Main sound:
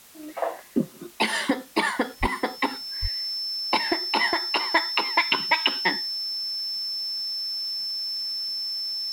cough